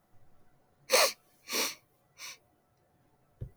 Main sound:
sniff